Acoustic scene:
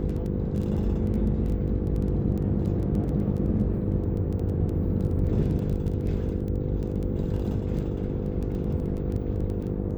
bus